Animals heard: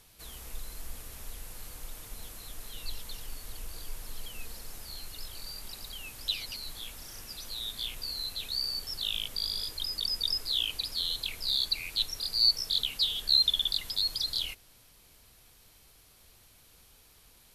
Eurasian Skylark